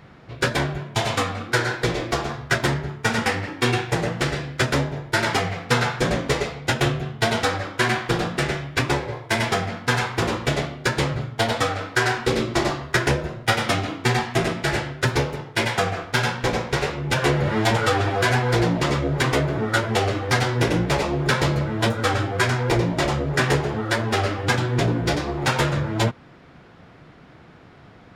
Rhythmic metalic beat2
Metallic Rhythm generated using DPO and QMMG sequenced 0-CTRL. Enjoy!
erbe-verb, improvised, makenoise, morphagene, percs, qmmg, rhythmic